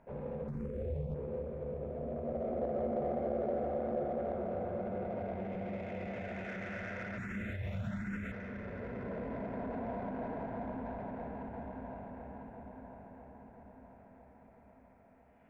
Horror Background Sound or Music
A generic horror track of distorted whale-like moaning. Generally loops well.
Name: Horror Game Background Sound/Music (Loop)
Length: 3:14
Type: Background Loop